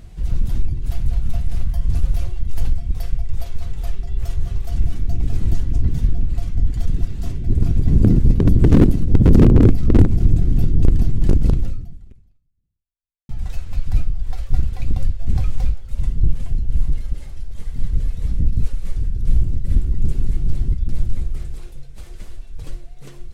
Casseroles, demonstration, montreal, noise.
Casseroles, demonstration, montreal, noise